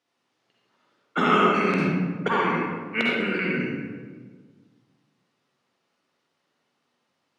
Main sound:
throat clearing